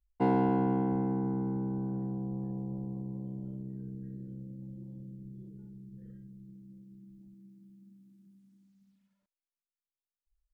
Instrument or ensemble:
harpsichord